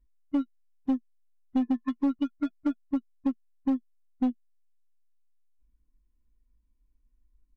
Third Bird Synth 04
Alien birds warbling.